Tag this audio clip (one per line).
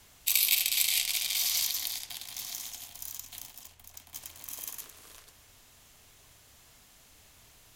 pour
crackle
cornelius
switch
food
cook
snap
fan
pop-corn